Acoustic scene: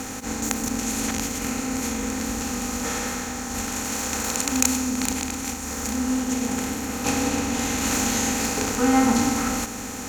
elevator